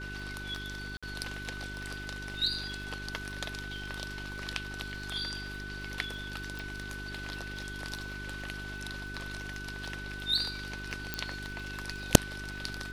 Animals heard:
Apapane, Iiwi